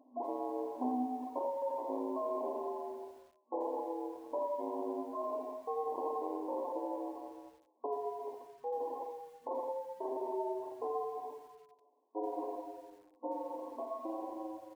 Falling - 8 bit music loop
A short 8 bit music loop.
loop, music, 8bit, video-game, chiptune